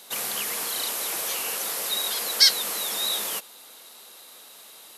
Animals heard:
Eurasian Skylark, Hawaii Amakihi